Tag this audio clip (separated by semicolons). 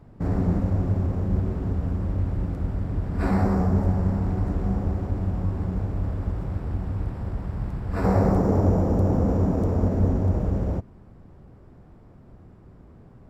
abandoned; animal; slaughter; slaughterhouse